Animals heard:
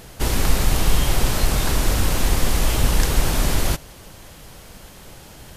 Hermit Thrush